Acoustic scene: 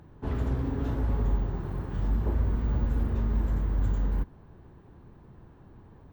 bus